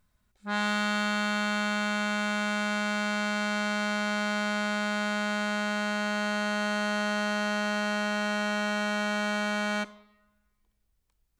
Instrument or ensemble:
accordion